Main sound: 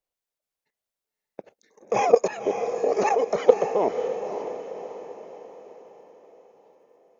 cough